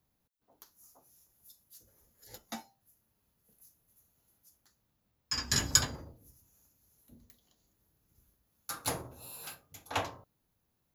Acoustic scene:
kitchen